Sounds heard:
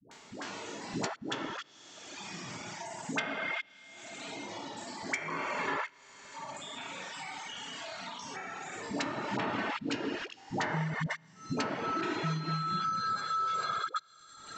cutlery dishes, phone ringing, running water